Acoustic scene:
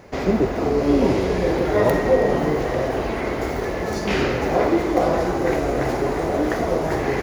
crowded indoor